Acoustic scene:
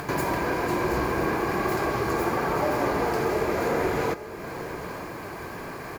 subway station